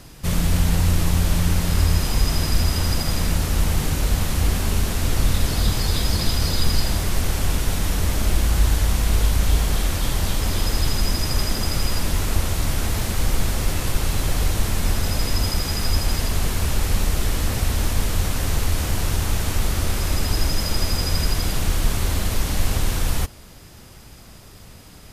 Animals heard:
Dark-eyed Junco, Ovenbird